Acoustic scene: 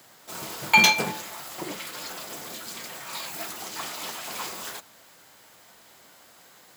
kitchen